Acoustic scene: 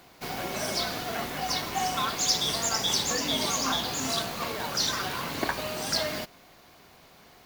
park